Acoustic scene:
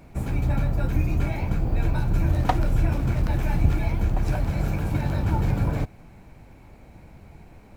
car